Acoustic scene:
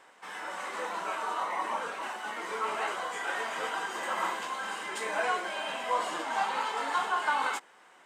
restaurant